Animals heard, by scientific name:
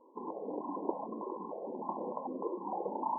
Boana albopunctata